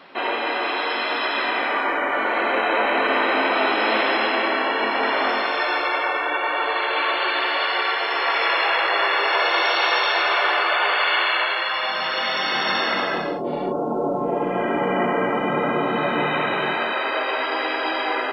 1998 texture generated with "Mushroom."